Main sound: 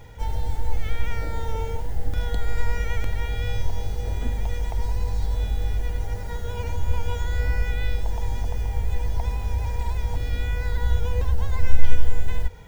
mosquito